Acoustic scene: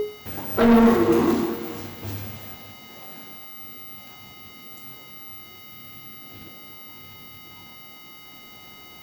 elevator